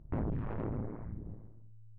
Standard explosion with a phaser
explosion, noise, phaser, white